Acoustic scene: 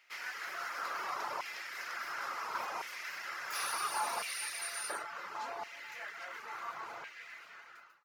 subway